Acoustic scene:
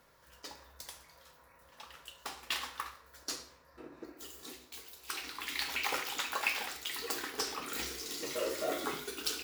restroom